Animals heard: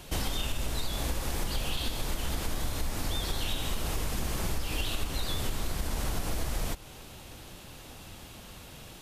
Hermit Thrush, Red-eyed Vireo